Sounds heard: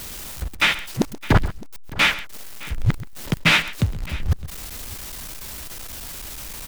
scratching (performance technique), musical instrument, music